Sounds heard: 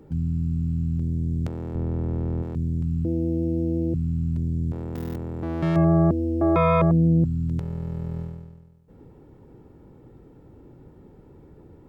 keyboard (musical), musical instrument, music